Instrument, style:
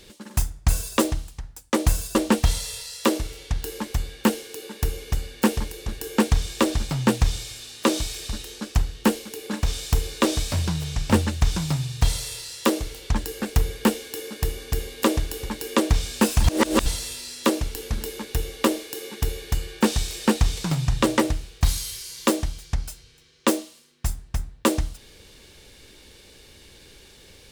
drum kit, funk